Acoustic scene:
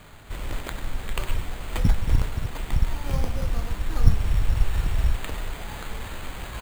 park